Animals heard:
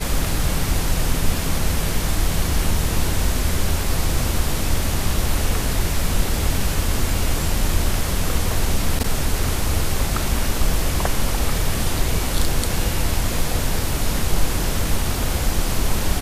Red-breasted Nuthatch